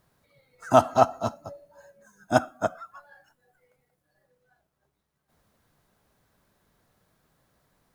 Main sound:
laughter